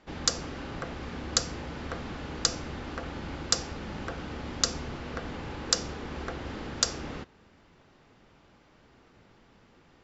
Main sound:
valve